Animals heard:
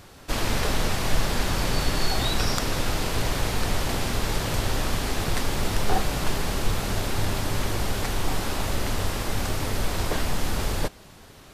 Black-throated Green Warbler